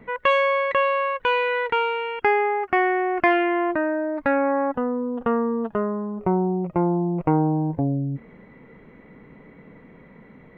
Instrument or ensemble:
electric guitar